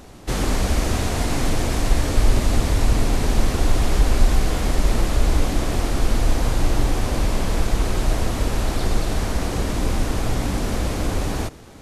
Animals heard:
American Goldfinch